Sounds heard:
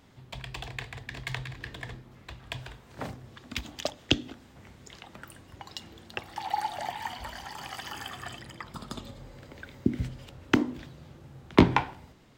keyboard typing, running water